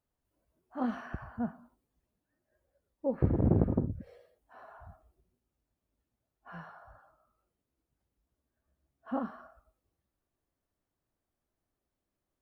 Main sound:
sigh